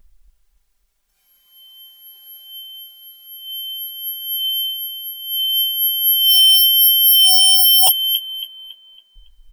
Ear Ringing (After explosion)
Created using Logic Pro. Ear Ringing sound effect similar to that when there's an explosion.
ear, insanity, ringing, simulated